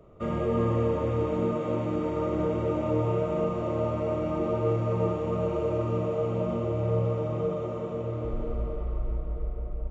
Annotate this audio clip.
Short eerie chorus
Short eerie choral 'sting' (want of a better term), can be added to if one wants. Enjoy
chant, choir, chorus, dark, deep, eerie, Gregorian, horror, human, male, octavist, reverb, spooky, vocal, voice